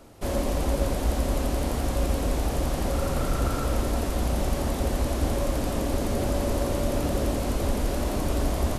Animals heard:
Downy Woodpecker